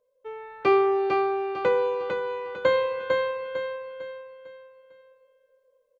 Four notes (A4,G4,B4,C5) played one after the other at 60 bpm, generated by an online MIDI editor.